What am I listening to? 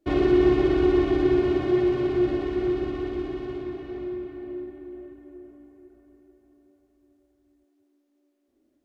Breaking the Atmophere (The Wait)
A single hit cinematic sound